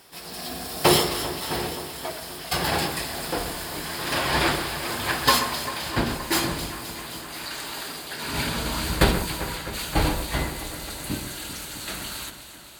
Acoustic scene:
kitchen